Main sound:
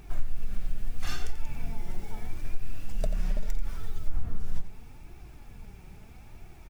mosquito